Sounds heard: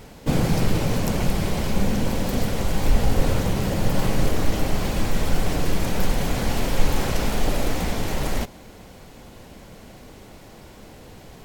rain, water